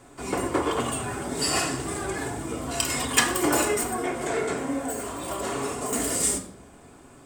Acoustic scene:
restaurant